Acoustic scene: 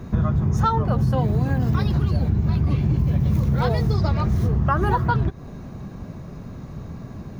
car